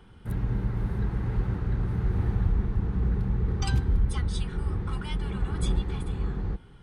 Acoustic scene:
car